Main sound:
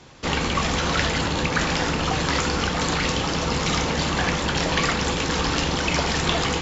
pump